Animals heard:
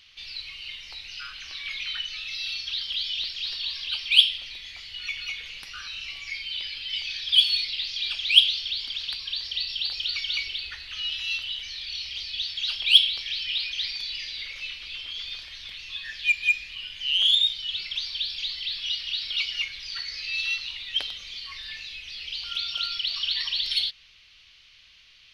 Hawaii Amakihi, Iiwi, Red-billed Leiothrix